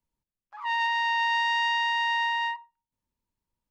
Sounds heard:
trumpet, brass instrument, musical instrument, music